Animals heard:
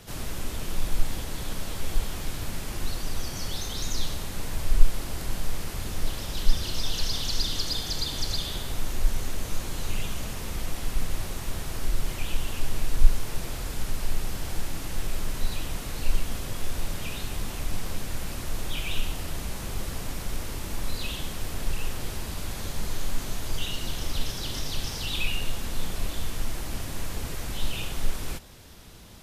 Black-and-white Warbler, Chestnut-sided Warbler, Eastern Wood pewee, Ovenbird, Red-eyed Vireo